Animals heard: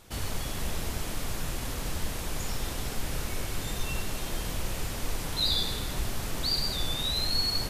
Black-capped Chickadee, Blue-headed Vireo, Eastern Wood pewee, Hermit Thrush